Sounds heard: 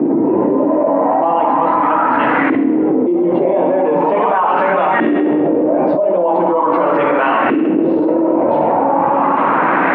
chatter, speech, human voice, human group actions